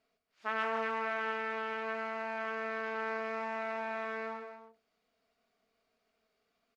overall quality of single note - trumpet - A3
Part of the Good-sounds dataset of monophonic instrumental sounds.
instrument::trumpet
note::A
octave::3
midi note::45
tuning reference::440
good-sounds-id::1329
single-note, multisample, good-sounds, neumann-U87, A3, trumpet